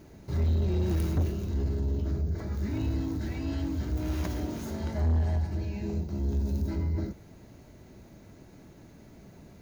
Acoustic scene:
car